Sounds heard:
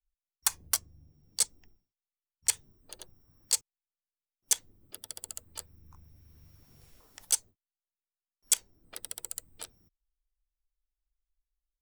camera, mechanisms